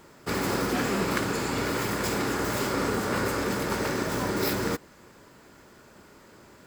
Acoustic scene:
cafe